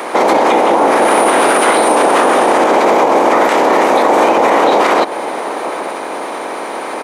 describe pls
Tube - to brixton 2
Travelling south on Victoria line. Quiet station announcements can be heard. Nearly empty carriage.
subway, train, tube, underground